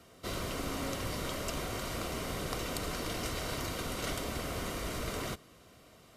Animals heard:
Ovenbird